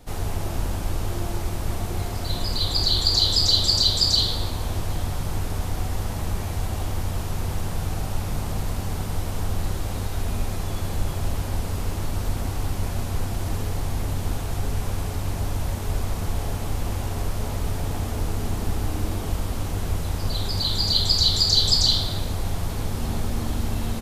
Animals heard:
Hermit Thrush, Ovenbird